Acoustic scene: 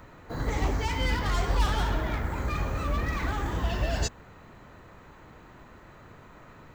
park